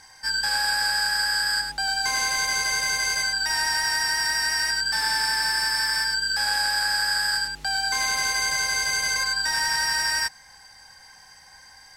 Another pause signal downloaded by 'the Seal' Boise/ID. There is need of a simultaneous intergalactic voice translator.
galaxy, news, times, SPACE, spaceship, broadcasting